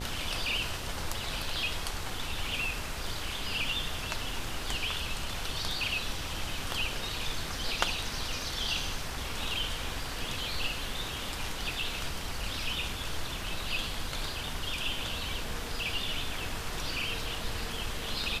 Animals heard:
Black-throated Blue Warbler, Red-eyed Vireo